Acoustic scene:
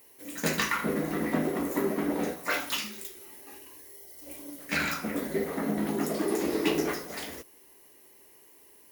restroom